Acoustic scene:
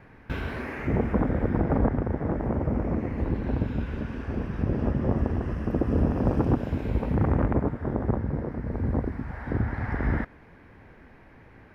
street